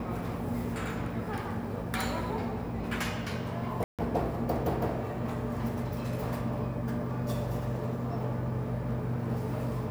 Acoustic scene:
cafe